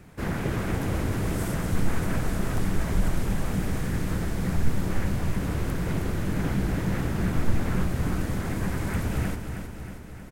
Esperance Wind Farm
Esperance was the first place to establish a wind farm in Australia. Consequently this is the sound of a first generation wind generator. This recording was done approximately 40 metres from the wind generator using my Zoom H4 with a Rycote wind sock.